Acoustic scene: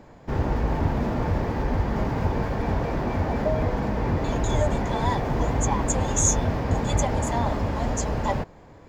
car